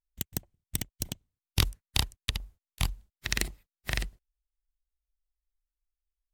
Dials on a Sony A7III.